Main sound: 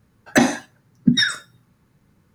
throat clearing